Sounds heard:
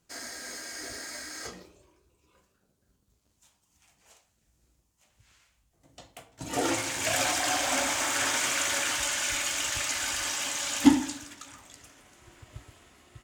running water, toilet flushing